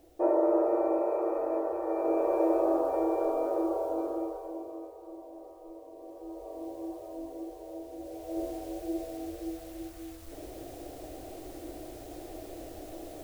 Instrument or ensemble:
suspended cymbal